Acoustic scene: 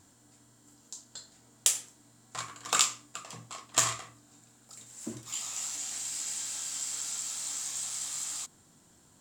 restroom